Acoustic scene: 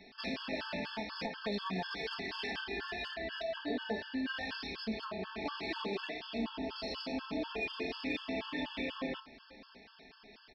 restaurant